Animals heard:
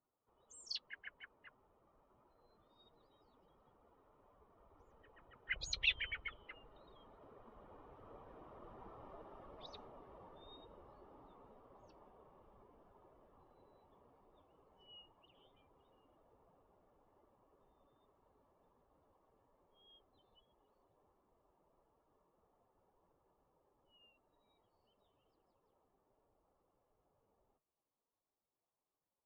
American Robin, Hermit Thrush, White-crowned Sparrow